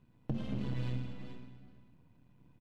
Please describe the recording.
Stereotypical drama sounds. THE classic two are Dramatic_1 and Dramatic_2 in this series.
dramatic, film, cinema, orchestral, movie, suspense, cinematic, tension, drama